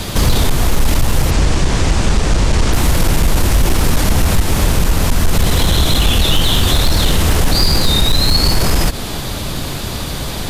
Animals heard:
Black-throated Green Warbler, Eastern Wood pewee, Ovenbird, Purple Finch